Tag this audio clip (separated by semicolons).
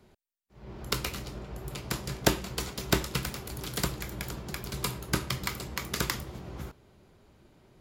Keys; Keyboard